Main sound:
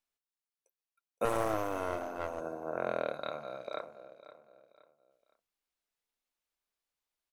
sigh